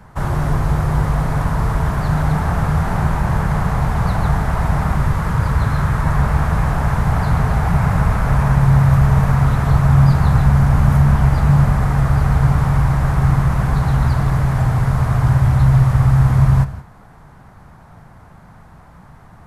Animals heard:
American Goldfinch